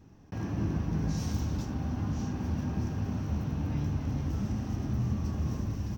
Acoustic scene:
bus